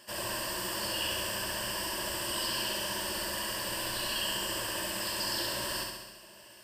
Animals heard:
Red-eyed Vireo